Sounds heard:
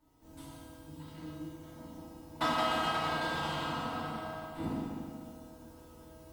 door, domestic sounds and home sounds